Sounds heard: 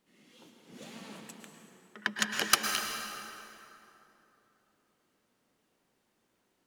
car, motor vehicle (road), vehicle